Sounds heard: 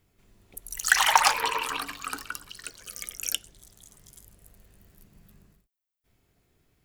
liquid